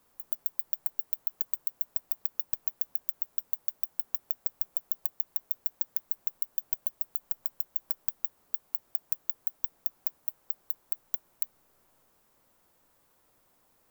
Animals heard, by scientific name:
Canariola emarginata